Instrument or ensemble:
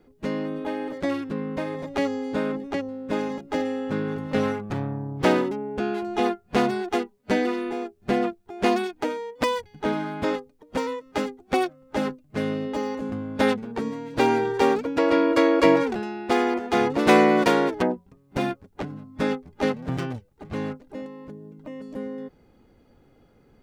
acoustic guitar